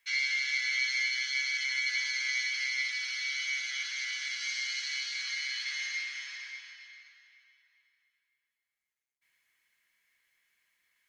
Phaser, continuous fire
The sound of a classic "Star Trek" style phaser firing continuously for several seconds.
Created from an original sample of a screeching train.
space, firing, star, future, phaser, fire, laser, gun, star-trek, buzz, shoot, sci-fi, electronic, shooting, weapon, distortion